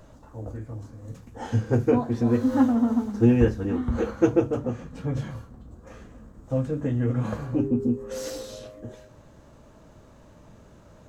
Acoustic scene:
elevator